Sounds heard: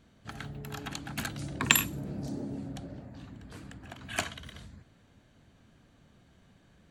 keychain